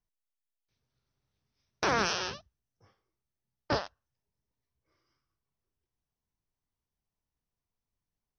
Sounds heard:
fart